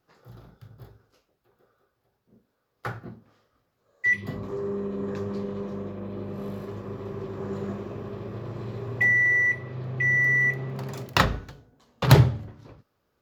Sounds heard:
microwave